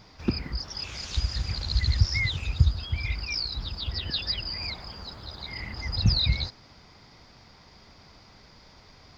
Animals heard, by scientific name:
Gryllus campestris